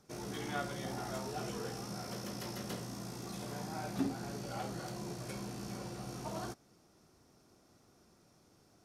Restaurant Crowd and Buzz
recorded on a Sony PCM D50
xy pattern
Buzz, Crowd